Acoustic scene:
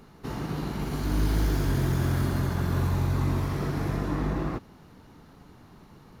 residential area